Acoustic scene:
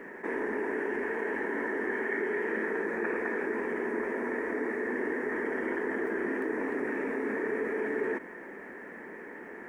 street